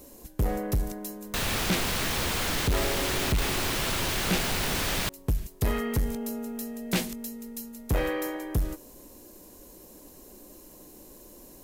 Old School Hip-Hop Lead Loop
background, background-music, filler, hip-hop, lead, loop, music, Old, old-school, rap, tik-tok, underscore, vlog